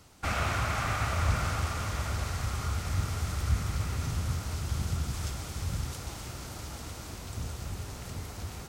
Inter-Regio passenger train passing in aprox 15m distance. Recorded in 90° XY with a Zoom HD2 at Priesterweg, Berlin